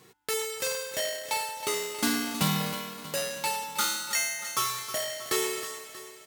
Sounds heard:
keyboard (musical), musical instrument, music